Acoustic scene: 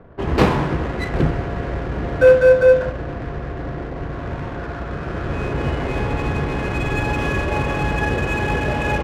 subway